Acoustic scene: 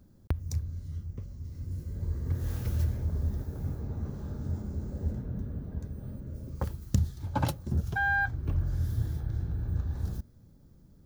car